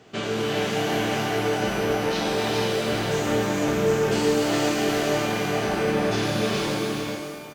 120 Bold plucks in fume
a processed rhythm loop accident